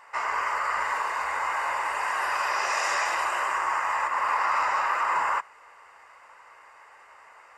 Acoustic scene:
street